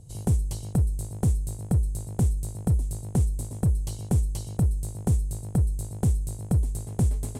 Sicily House Fill-in
Sicily House Beats is my new loop pack Featuring House-Like beats and bass. A nice Four on the Floor dance party style. Thanks! ENJOY!
dance, chilled-house, beat, italy, bassy, four-on-the-floor, house, 125bpm